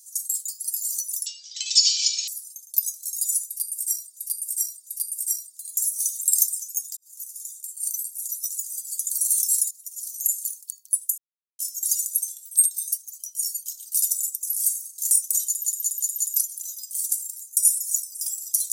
Glass shard tinkle texture
A seamlessly looping, composited edit of me pouring small glass fragments on to a pile of shattered glass. The sound is composed of 11 copies of the same recording, each with unique panning, volume, start offset and attack transient shaping.
This sound should be good for pretty much any sound design use where you need to layer in a sustained tinkling / jingling texture. It will work neat for "coin drop" type sounds for video game use, if you cut out small segments and apply envelope shaping to those. Or just treat the entire sound with a massive reverb for some "Crystal Cave" vibes :)
If you find some use for this sound in your project, I would love to check it out. Please leave link to yours in the comments! <3
coin, glass, texture